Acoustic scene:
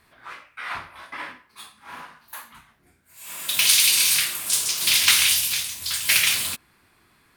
restroom